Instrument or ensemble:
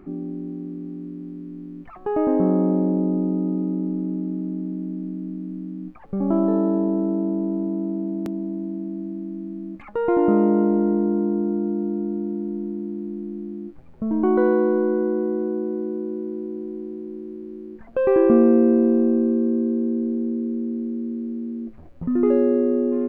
electric guitar